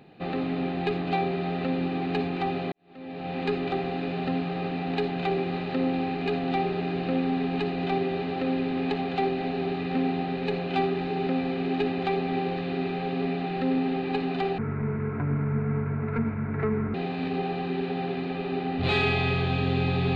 Direct recording of my Jackson SL-3 Soloist electric guitar through a Line 6 Pod X3, using its internal reverb effects. (Large Hall reverb with decay at 99%, or maybe even 100% for that endless washed out effect)